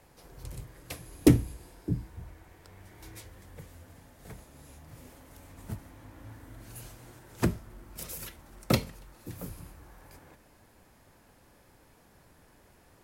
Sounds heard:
wardrobe drawer open close